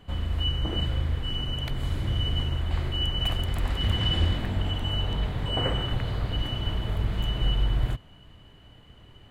Marble Arch - Girl riding a horse
london, city, station, field-recording, underground, london-underground, metro, tube, binaural, train